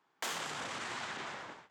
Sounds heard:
boom, explosion